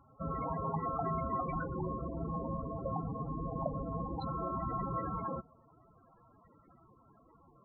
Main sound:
pump